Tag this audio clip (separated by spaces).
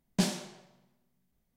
snare drums percussion